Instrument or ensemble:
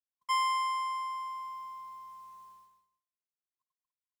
fm piano